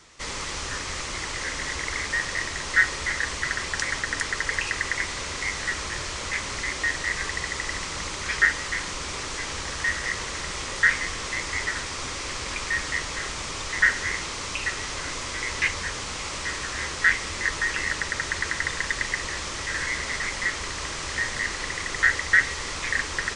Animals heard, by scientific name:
Boana bischoffi, Sphaenorhynchus surdus